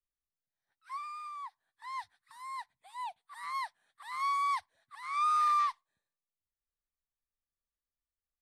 woman Yvonne screams painfully2
Yvonne screams painfully, torture-sounds
cry, scream